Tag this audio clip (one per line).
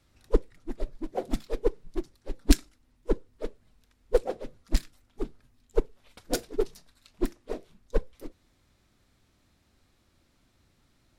whooshes
high